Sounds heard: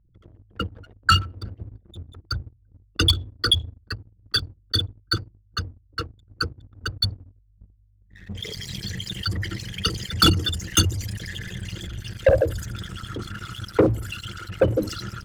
cutlery dishes, running water